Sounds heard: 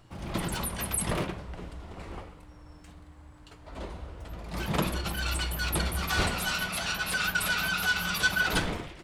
vehicle